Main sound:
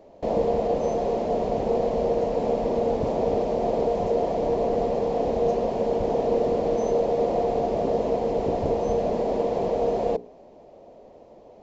fan